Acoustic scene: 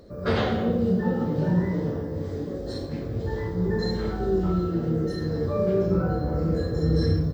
crowded indoor